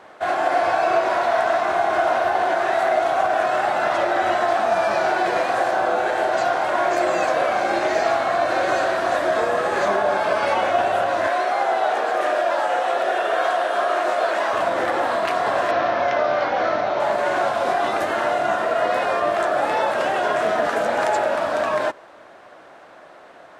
this is a recording of a protest from the arab spring in Tunisia